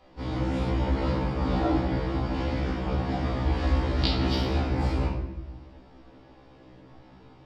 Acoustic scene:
residential area